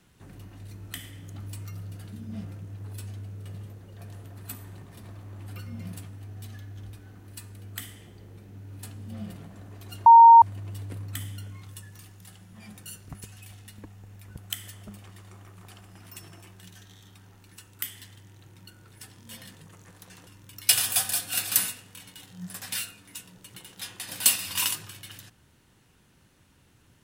Incredible Machine Sound / Atmo / Squeks / Robot
A Machine created by an artist recorded for five minutes.,